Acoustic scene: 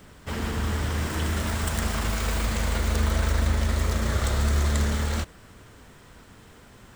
residential area